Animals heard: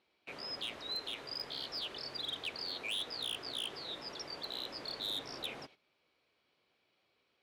Eurasian Skylark